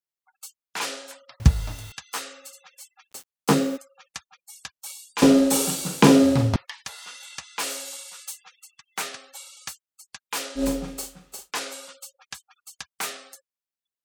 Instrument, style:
drum kit, rock